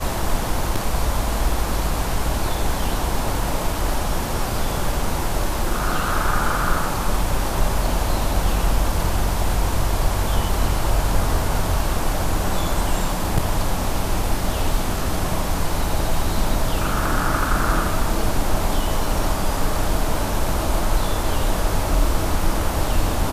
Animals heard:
Blackburnian Warbler, Blue-headed Vireo, Hairy Woodpecker